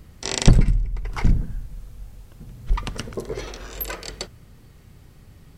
kitchen door
this is the sound of the door of our kitchen :)
door, dragnoise, machine, noise